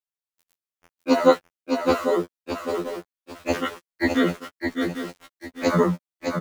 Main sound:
cough